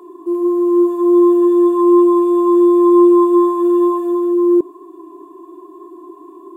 This is a processed (autotune, stereo phasing effects, reverb, and loop) recording of me (a male) singing an F note.
🎵OOOOOOOOO🎵